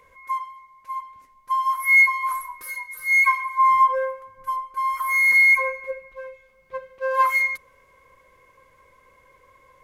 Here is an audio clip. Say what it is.
Flute Play C - 11
Recording of a Flute improvising with the note C
Flute, Instruments, Acoustic